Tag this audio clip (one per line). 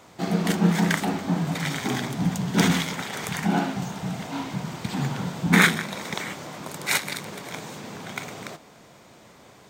drums
footsteps
gravel
walking